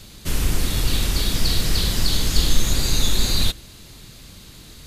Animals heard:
Black-and-white Warbler, Ovenbird, Red-eyed Vireo, Veery